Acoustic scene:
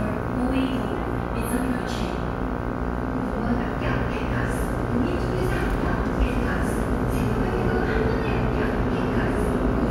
subway station